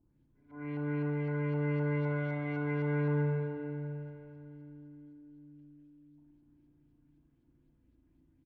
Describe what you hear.
Part of the Good-sounds dataset of monophonic instrumental sounds.
instrument::cello
note::D
octave::3
midi note::38
good-sounds-id::376
dynamic_level::mf
Recorded for experimental purposes